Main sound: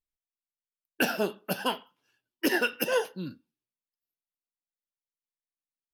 cough